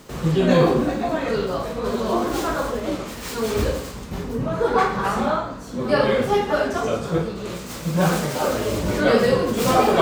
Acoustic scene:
cafe